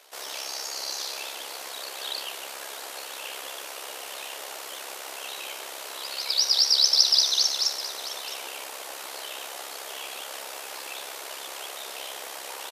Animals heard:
Chestnut-sided Warbler, Mourning Warbler, Red-eyed Vireo